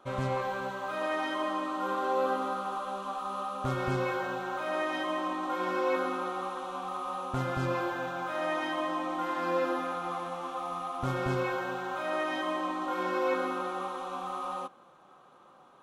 Mystery Loop #1
Mystery loop made in FL Studio.
2019.
movie, strings, mystery, soundtrack, church, choir, series, loop, game, sadness, sad, abandoned, synth, thriller, tragedy, cinematic, beat, orchestral, intro, film, dramatic, background, piano